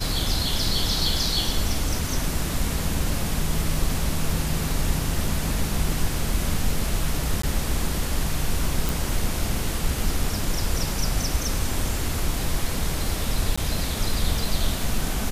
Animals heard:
Blackburnian Warbler, Ovenbird